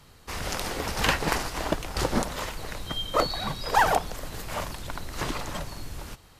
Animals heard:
Hermit Thrush, Winter Wren